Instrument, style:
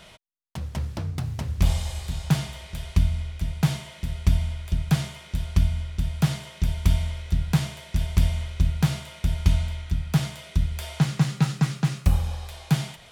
drum kit, rock